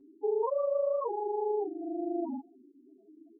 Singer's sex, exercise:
female, arpeggios